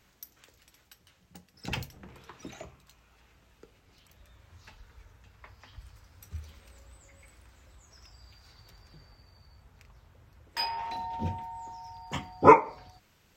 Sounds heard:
bell ringing, door open close, keychain